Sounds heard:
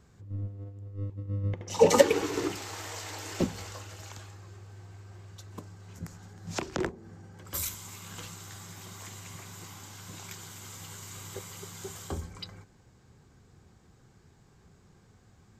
light switch, running water, toilet flushing